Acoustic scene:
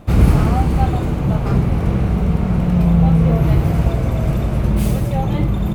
bus